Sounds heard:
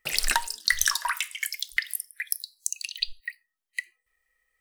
raindrop, drip, rain, water, liquid